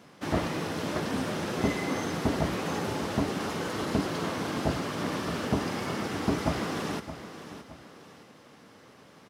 The escalator at Sainsbury's. Recorded with a Zoom H1n on location.